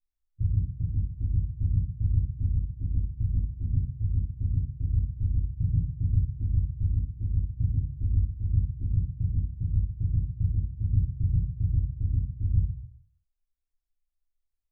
heartbeat-150bpm
A synthesised heartbeat created using MATLAB.
heart, heart-beat, heartbeat